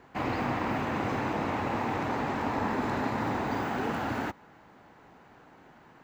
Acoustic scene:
street